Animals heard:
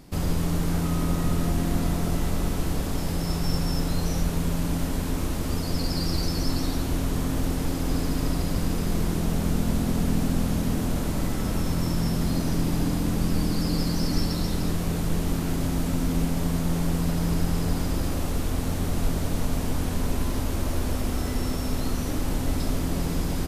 Black-throated Green Warbler, Dark-eyed Junco, Yellow-rumped Warbler